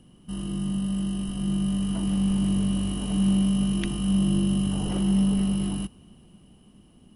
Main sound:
singing